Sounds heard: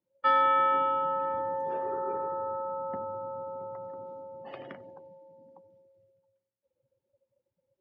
percussion, musical instrument, music